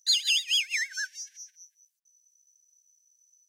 Lose Funny Retro Video Game
Created using the fantastic Chiptone synthesizer.
80s, arcade, dry, fail, funny, game, jump, loose, lose, lost, old, oldschool, power, retro, run, sci-fi, simple, synthesizer, synthetic, video, vintage, web